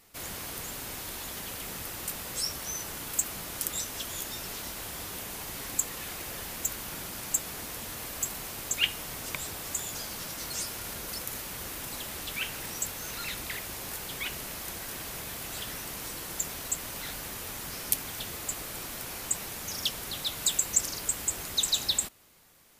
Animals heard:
Common Bulbul, Mariqua Sunbird, Red-cheeked Cordonbleu